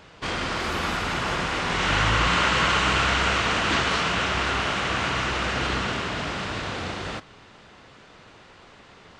nyc burlcoatbroad ambiance
Outside Burlington Coat Factory on West Broadway in New York City recorded with DS-40 and edited in Wavosaur.
ambiance, field-recording, new-york-city, urban